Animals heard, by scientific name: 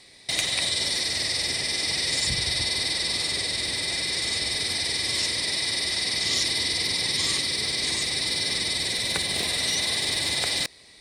Psaltoda harrisii